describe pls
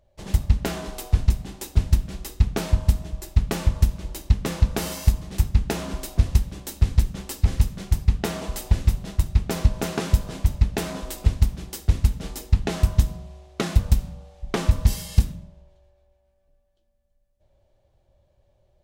mLoops #7 95 BPM
A bunch of drum loops mixed with compression and EQ. Good for Hip-Hop.
BPM, Drum, Electronic, mLoops, EQ, Hop, Acoustic, Hip, Beats, Loop, Snickerdoodle, 150, Compressed